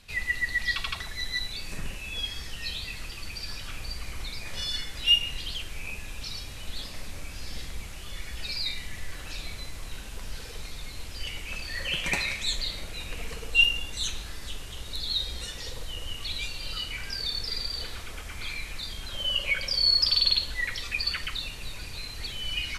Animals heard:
Apapane, Hawaii Amakihi, Iiwi, Omao, Red-billed Leiothrix